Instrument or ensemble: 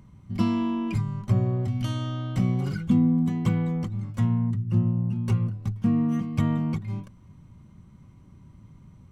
acoustic guitar